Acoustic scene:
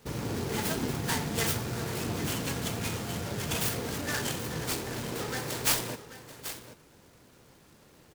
subway